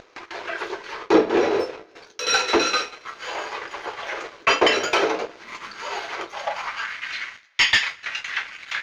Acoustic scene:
kitchen